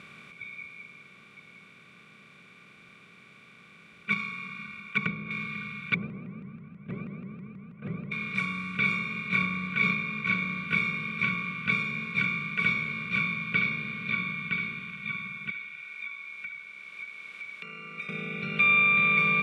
Creepy Guitar-Long Delay
Some spooky sound effects created by using my guitar and a vintage analog delay unit. Long delay.